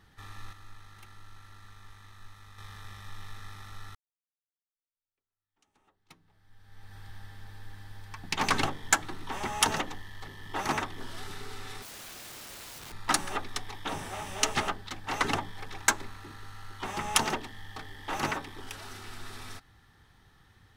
VHS player
Some sounds from a VHS recorder (only playing and rewinding, not recording). Because I also had to press buttons, I did not manage to keep the mic completely stationary. There might also be some background sounds, and of course you can hear the button presses.
data, player, rewind, vhs, video